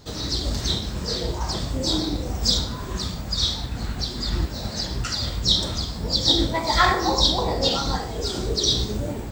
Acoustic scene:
residential area